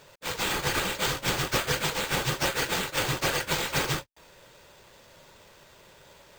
Accum Shift #1
Multiple breath sounds run through a granular-like auto pan
breath, pan, rhythmic, stutter